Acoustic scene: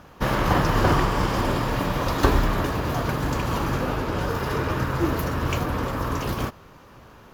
residential area